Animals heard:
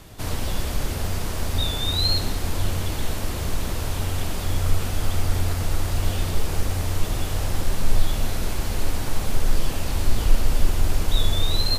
Blue-headed Vireo, Eastern Wood pewee, Red Crossbill